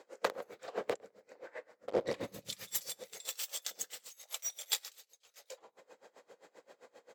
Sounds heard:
door open close, footsteps, keychain